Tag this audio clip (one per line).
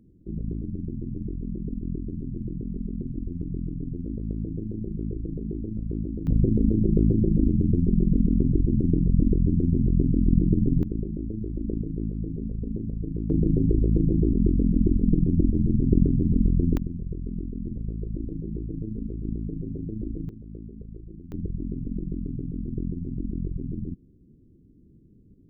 movie
halloween
ghost
insane
scary
horror
fear
theme
video-game
strange
killer
psycho
creepy